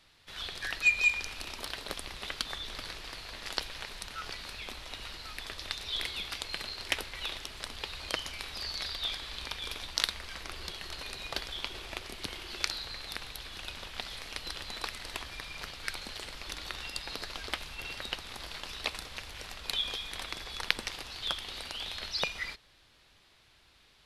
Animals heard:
Apapane, Hawaii Amakihi, Iiwi